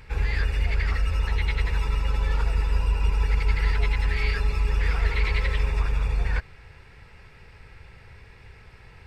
Screaming frogs (+background arrangement)
Original sound in the pack Ambiences. Added a dark and spectacular background music - 2 string instruments and aquaphone layers. Aquaphone's layers with gentle saturation. Frog's track with tape delay modulation effect. Evokes a quite scary scene.
Original sound recorded with Tascam DR 22WL, tripod, windscreen. Processed in DAW and with plugins.
pond, marsh, swamp, scary, frogs, atmosphere, field-recording, film, movie, croak, toads, frog, brno, music, theater, nature, ambience